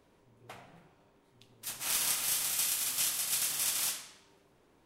industrial welding med
slight distance record of a mig weld. short weld duration
medium, weld